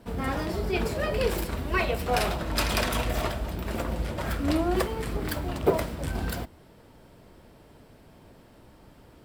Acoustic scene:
residential area